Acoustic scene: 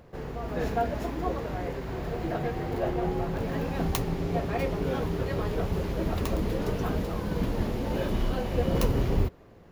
bus